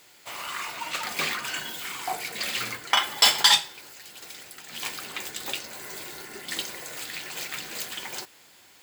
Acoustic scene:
kitchen